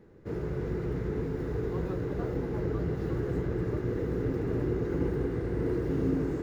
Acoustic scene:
subway